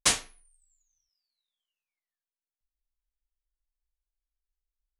Impulse response of a 1986 Alesis Microverb on the Small 1 setting.